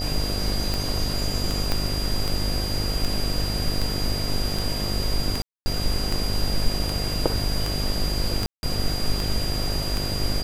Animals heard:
Blackburnian Warbler